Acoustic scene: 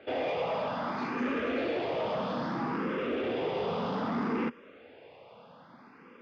subway station